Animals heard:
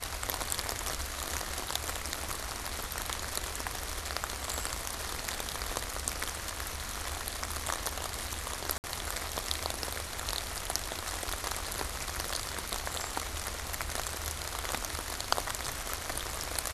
Brown Creeper